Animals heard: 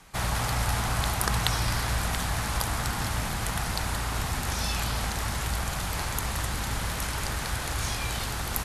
Gray Catbird